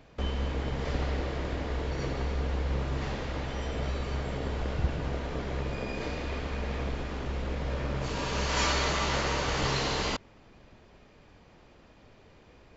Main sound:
fan